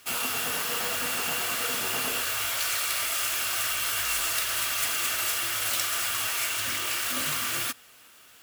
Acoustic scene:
restroom